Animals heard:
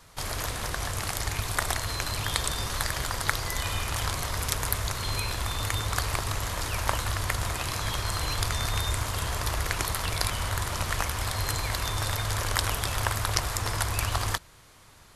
Black-capped Chickadee, Wood Thrush